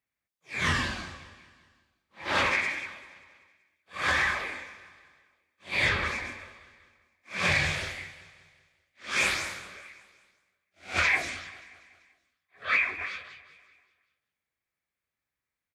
Tonal Whoosh
air, swoosh, tonal